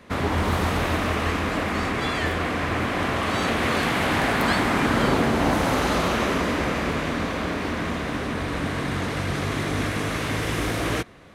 Tbilisi traffic ambience and children playing
Used H2N to record children playing near the road.
26/04/2015 - Dighomi Massif, Tbilisi, Georgia.
street, tbilisi, traffic, kid